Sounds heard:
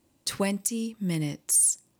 female speech and woman speaking, speech, human voice